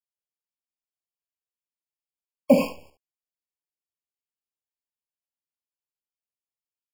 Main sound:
sneeze